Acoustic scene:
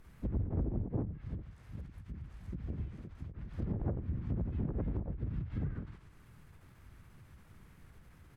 residential area